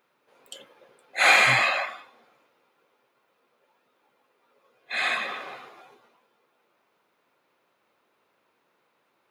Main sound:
sigh